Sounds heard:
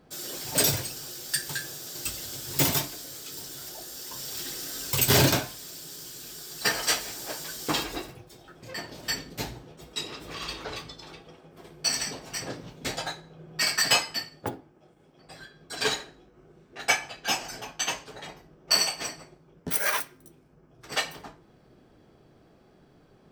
cutlery dishes, running water